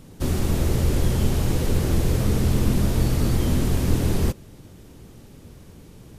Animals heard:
Black-throated Green Warbler, Blue Jay